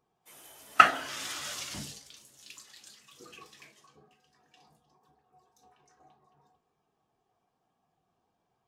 turning off shower
class, intermediate, sound